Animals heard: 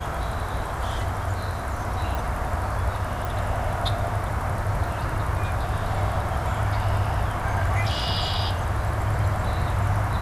Common Grackle, Red-winged Blackbird, Song Sparrow